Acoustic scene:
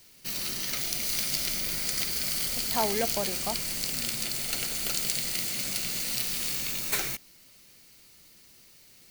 restaurant